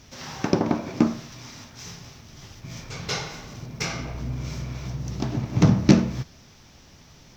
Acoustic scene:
elevator